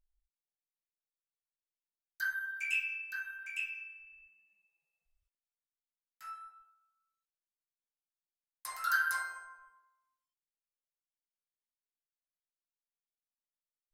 FX Made up mobile phone alerts Samsung iphone CHIMEBOX.L
Samsung or iphone style alert tones, made by converting existing mobile phone tones to midi and then playing with a synth (omnisphere) and changing the odd note.
bong, samsung, mobile, phone, buzz, alert, telephone, iphone, bing